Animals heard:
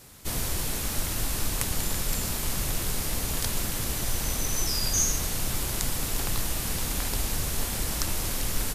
Black-throated Green Warbler, Golden-crowned Kinglet